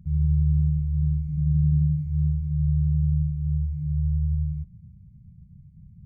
D phase drone 02
A Phase drone sound in the key of D. Made in ZynAddSubFX, a software synthesizer software made for Linux. This was recorded and edited in Audacity 1.3.5 beta, on Ubuntu Linux 8.04.2 LTS. Also i have added slightly more phase effect.
d, drone, synthesizer